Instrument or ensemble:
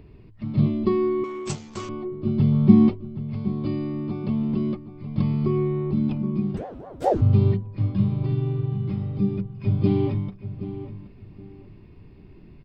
acoustic guitar